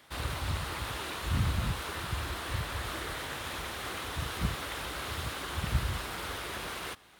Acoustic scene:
park